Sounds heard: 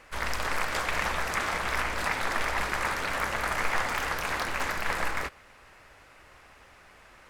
applause, crowd, human group actions